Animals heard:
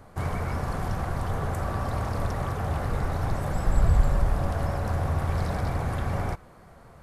Black-capped Chickadee, White-breasted Nuthatch